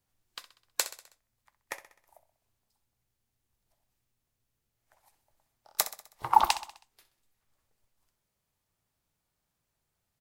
Various S&W Model 39 handling sounds
Various handgun handling sounds recorded with a TASCAM DR-07 MkII, inside of a small bathroom. You can hear the natural reverb.
An out of town friend came in for a business meeting, brought his S&W; Model 39 handgun. As you can tell, I can't answer further questions about it since it's not mine. I grabbed some quick sounds of it though
I can guess some sounds though
0:00 - Holster sounds, drawing, and holstering
0:21 - Hammer cocking? Decocking
0:34 - Pulling the slide?
0:39 - Safety?
0:41 - Inserting ammo into the magazine
1:09 - Removing ammo from magazine, followed by ammo jingle
39, Smith, Smith-and-Wesson